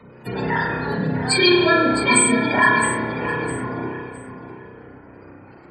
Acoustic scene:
subway